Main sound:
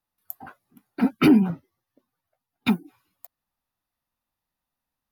throat clearing